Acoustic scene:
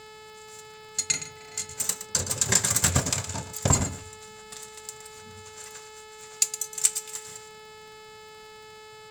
kitchen